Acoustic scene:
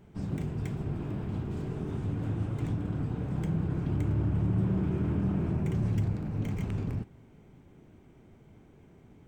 bus